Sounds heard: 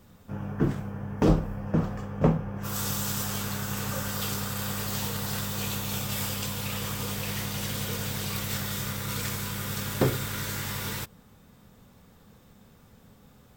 footsteps, running water